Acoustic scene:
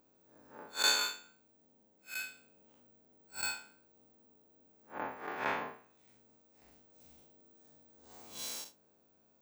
kitchen